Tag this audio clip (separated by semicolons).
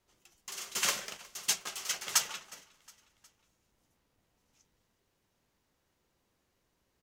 crash; can; fall; 252basics; steel; bang; collapse